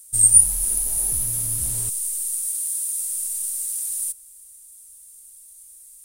res out 09
In the pack increasing sequence number corresponds to increasing overall feedback gain.